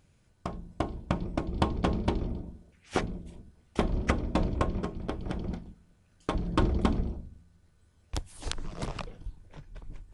Folley! Some animals Scratch Glass